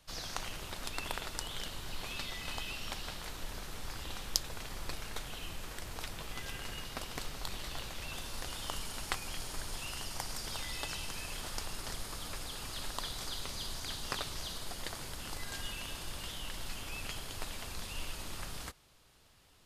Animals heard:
Ovenbird, Red Squirrel, Red-eyed Vireo, Scarlet Tanager, Wood Thrush